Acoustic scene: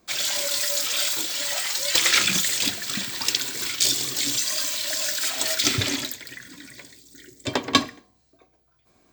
kitchen